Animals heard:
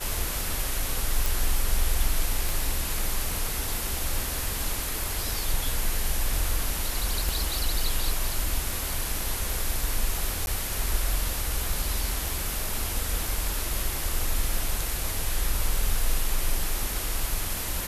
Hawaii Amakihi